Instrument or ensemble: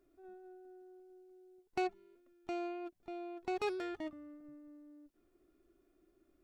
acoustic guitar